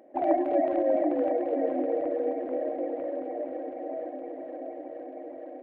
Delay effect with some differnt delay times. Useful for dubstep or anything else. Created in Music Studio.